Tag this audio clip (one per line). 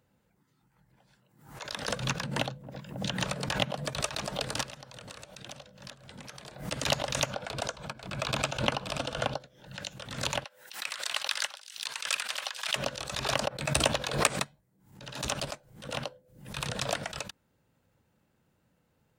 brown
cherry
cherrymx
computer
ergonomic
keyboard
keystroke
kinesis
mechanical
mx
type
typing